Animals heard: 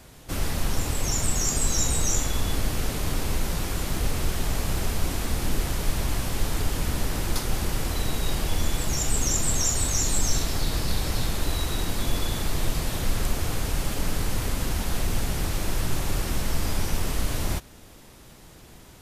Black-and-white Warbler, Black-capped Chickadee, Black-throated Green Warbler, Ovenbird